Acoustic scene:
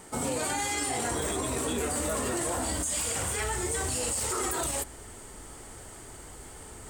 restaurant